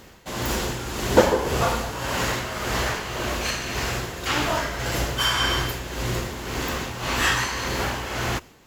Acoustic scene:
restaurant